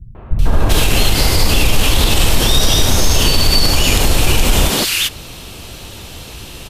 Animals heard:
Black-throated Green Warbler, Red-eyed Vireo